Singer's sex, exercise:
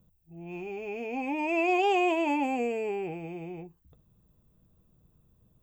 male, scales